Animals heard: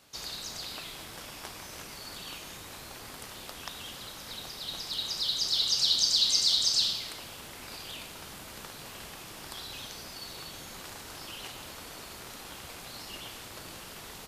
Black-throated Green Warbler, Eastern Wood pewee, Ovenbird, Red-eyed Vireo